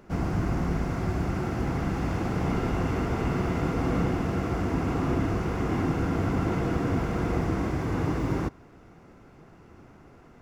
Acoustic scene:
subway